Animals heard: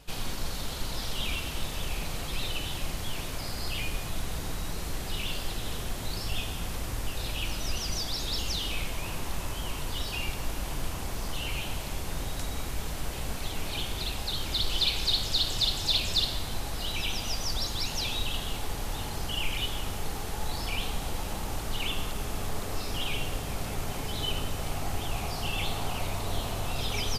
Chestnut-sided Warbler, Eastern Wood pewee, Ovenbird, Red Squirrel, Red-eyed Vireo, Scarlet Tanager